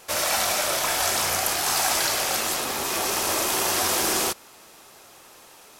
I let water inside my bathtub. For that I use the shower head and the tap. This recording was made with a Zoom H2.